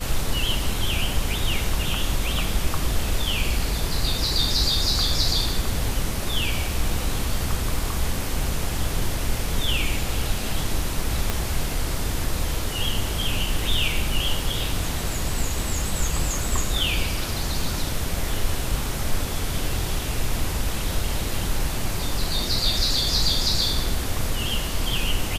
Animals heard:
Black-and-white Warbler, Chestnut-sided Warbler, Ovenbird, Scarlet Tanager, Veery